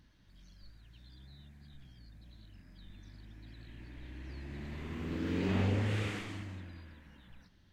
starting the engine and passing bye
Sample recorded with ZOOM H4 in Checiny in Poland. External mics have been placed on the level of the wheels in 7,5m distance from the road.
ambience, car, field, nature, poland, recording, stereo, street